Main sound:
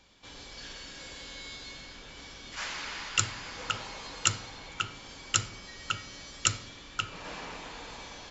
valve